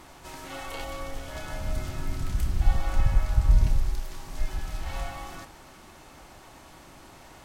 rain and bells4
rain and bells
bells, rain